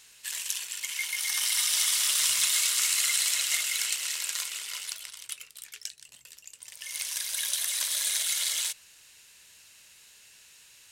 rainstick in studio
instrument, rain, rainstick